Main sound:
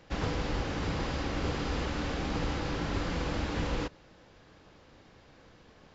slide rail